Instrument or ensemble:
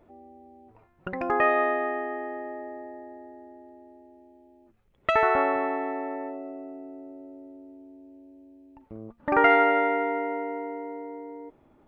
electric guitar